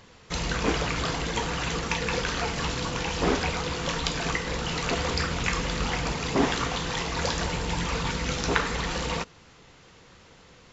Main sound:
pump